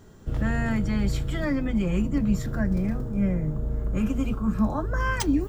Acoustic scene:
car